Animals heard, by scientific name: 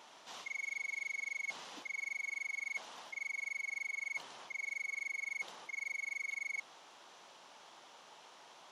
Oecanthus pellucens